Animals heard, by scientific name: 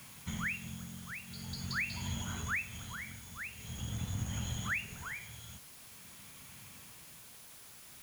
Dendropsophus nanus, Leptodactylus fuscus